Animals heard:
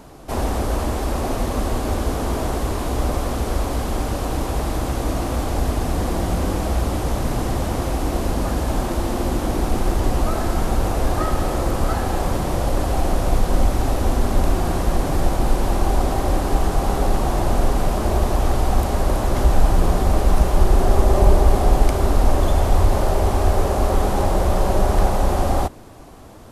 Canada Goose